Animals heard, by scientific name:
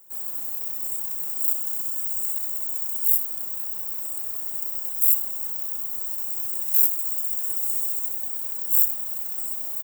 Leptophyes punctatissima